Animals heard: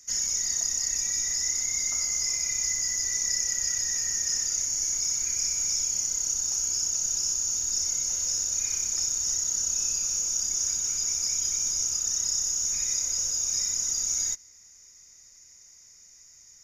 Black-faced Antthrush, Bluish-fronted Jacamar, Goeldi's Antbird, Gray-fronted Dove, Hauxwell's Thrush, Little Woodpecker, Rufous-fronted Antthrush, unidentified bird